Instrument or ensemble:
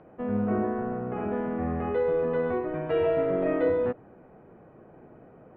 solo piano